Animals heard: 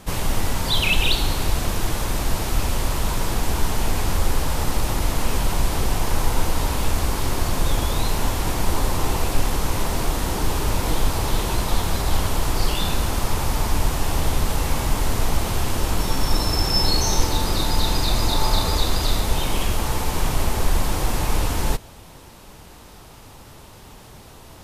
Black-throated Green Warbler, Eastern Wood pewee, Ovenbird, Red-eyed Vireo